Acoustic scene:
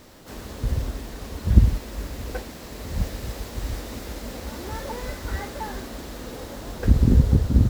park